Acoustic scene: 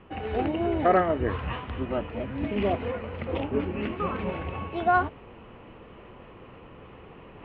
park